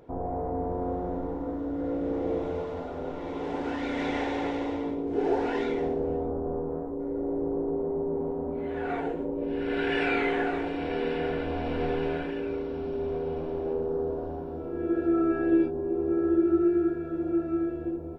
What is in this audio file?
use electric guitar as a sound effect ... reverb and slow down..it is the remix of Dark02...
mix by Soundtrack pro